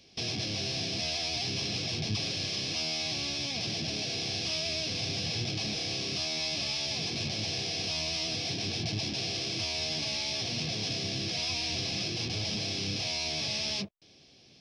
THESE LOOPS ARE 140 BPM AND MAY NEED TO BE SHAVED AT THE BEGINING AND END OF EACH LOOP I LEFT A LITTLE THERE SO YOU CAN ADJUST TO A SLIGHTLY DIFFERENT BPM SOME OF THEM ARE 2 PART LOOPS MEANT TO BE PLAYED SIDE BY SIDE, THEY ARE MONO SO U NEED TO CREATE DUAL CHANNEL FOR STEREO AND TO HAVE BETTER SEPERATION I SUGGEST OFFSET 1/64 HAVE FUN PEACE THE REVEREND
rythum, groove, heavy, rythem, hardcore, metal, loops, rock, guitar, thrash